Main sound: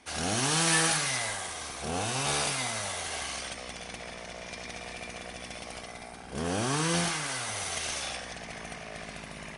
chainsaw